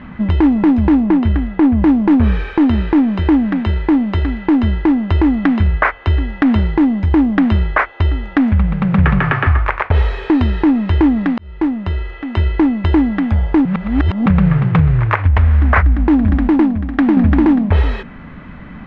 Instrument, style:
drum kit, afrocuban